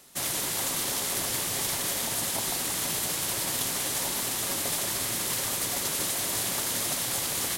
the sound of big stream in the winter mountain forest - rear
big-stream, waterfall, winter-forest, river, field-recording